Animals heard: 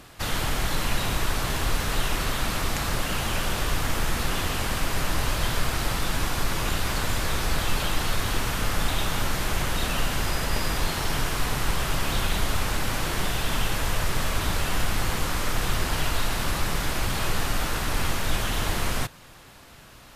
Black-throated Green Warbler, Ovenbird, Red-eyed Vireo